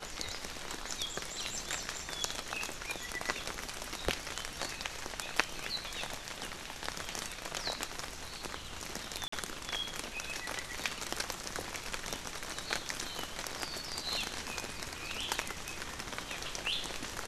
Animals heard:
Apapane, Warbling White-eye